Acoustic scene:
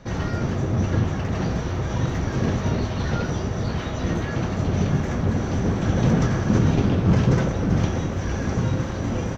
bus